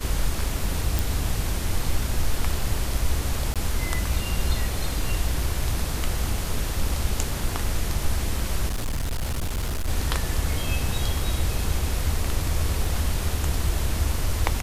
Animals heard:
Hermit Thrush